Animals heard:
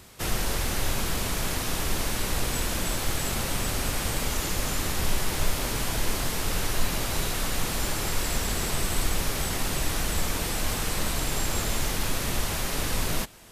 Golden-crowned Kinglet, Mountain Chickadee